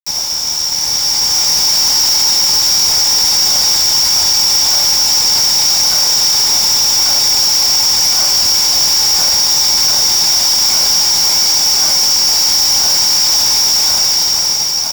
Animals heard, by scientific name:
Physalaemus cuvieri